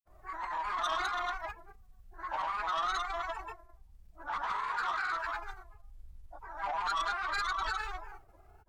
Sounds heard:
meow, cat, domestic animals and pets, animal